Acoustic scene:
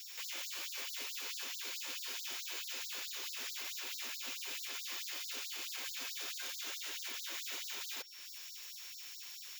restroom